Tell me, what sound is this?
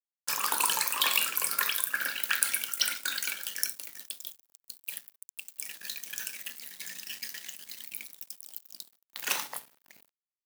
20080103.wring.out
a soaked piece of clothing is squeezed